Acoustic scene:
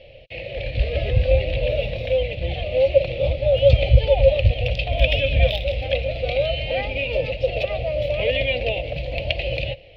park